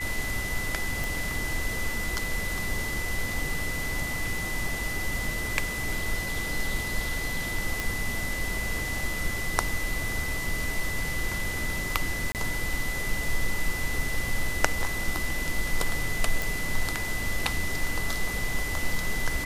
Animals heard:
Ovenbird